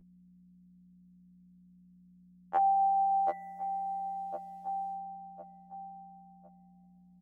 14 various synthesized bell tones, originally created as chimes to precede paging announcements. Made with a modular synthesizer
tone, paging